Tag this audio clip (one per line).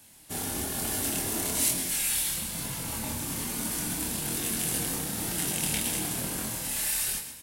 concrete
spray